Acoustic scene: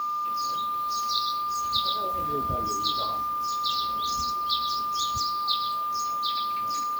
park